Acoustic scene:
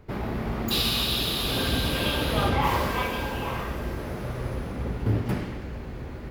subway station